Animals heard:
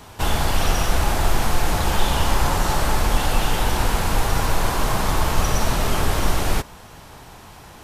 Red-eyed Vireo